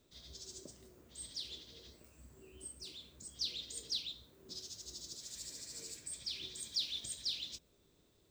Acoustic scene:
park